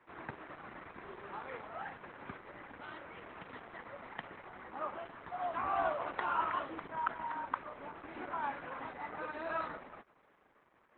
volleyball game in park with squeaky swings south asian voices Montreal, Canada
Montreal, Canada, park, game